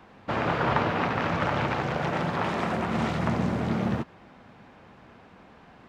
Small Town Night 001
This recording was made in a small country town at night. Several slow cars and pickups pass. Very quiet otherwise.
Recorded with: Sound Devices 702T, Sanken CS-1e